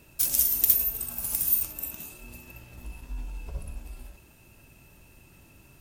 This is the sound of Alex and Ani bracelets being jingled and shaking on someone wrist. This sound has been tampered with minor tempo changes.